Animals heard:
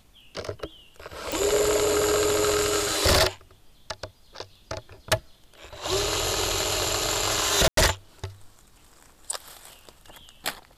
Ovenbird, Scarlet Tanager